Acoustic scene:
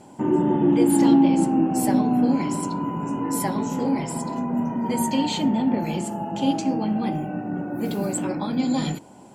subway